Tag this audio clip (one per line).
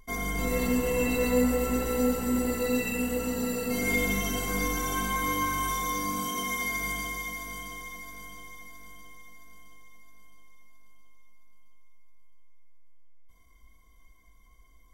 ambient
background
deep
effect
emergency
futuristic
fx
hover
impulsion
pad
Room
sci-fi
sound-design
space
spaceship
starship